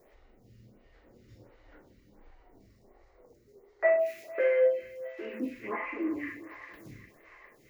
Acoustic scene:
elevator